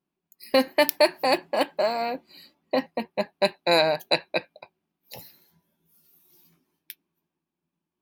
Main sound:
laughter